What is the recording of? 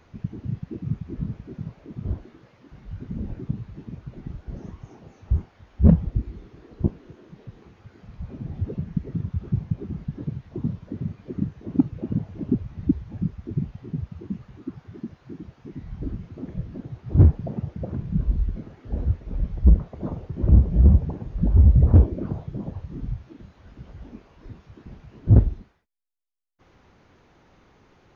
Baby Fetal Dobbler01
Baby fetal heart monitor I
Recorded on 7,5 months using dobbler baby fetal "microphone". Authentic sound, no processing done.
baby, dobbler, fetal, fetus, heart, heart-monitor